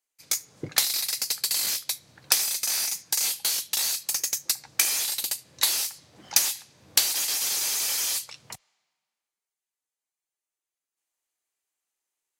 Partially loud clicking sound made using a toy. Recorded in a library, using a Mac's Built-in microphone.
click, toy, loud